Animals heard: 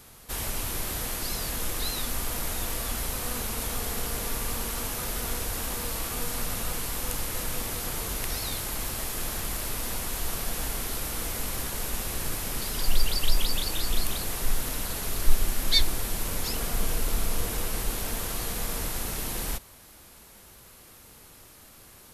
Hawaii Amakihi